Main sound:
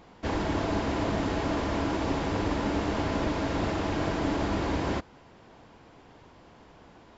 fan